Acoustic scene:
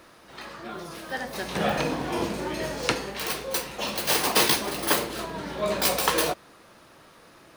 restaurant